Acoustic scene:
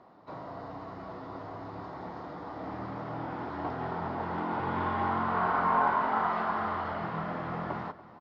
street